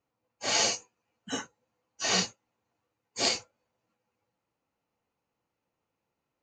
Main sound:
sniff